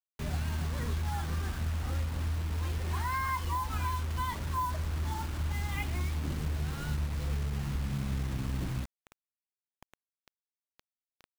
Ambience of a playground in the park
Recorded using Zoom H6 XY configured microphones with 120-degree wideness on both mics with a camera stand holding it.
It was on Monday evening, less wind and not too many people in the park. The park is near to a road, and the languages that you can hear are of Malay, English, and Chinese. This recording aims to record the ambient sound mainly at the playground area, and natural interaction of parents with their children.
kids, field-recording, traffic, playground, parents, playing, youth, outdoor, children, evening, ambient, play, brunei, park